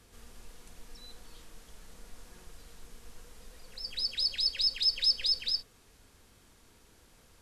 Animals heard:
Hawaii Amakihi, Warbling White-eye